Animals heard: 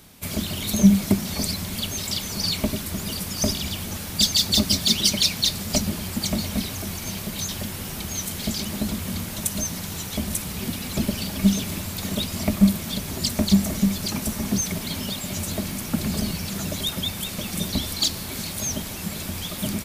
Chestnut Weaver, Gabar Goshawk